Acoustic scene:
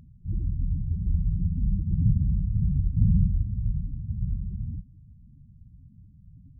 bus